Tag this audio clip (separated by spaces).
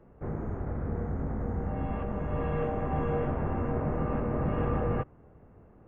ghost mine